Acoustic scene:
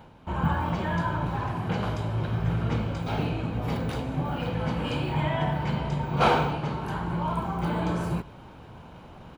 cafe